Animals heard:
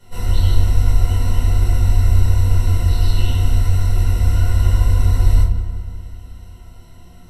Red Crossbill, Red-eyed Vireo, Wild Turkey